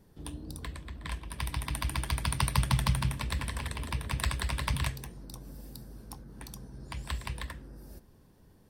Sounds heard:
keyboard typing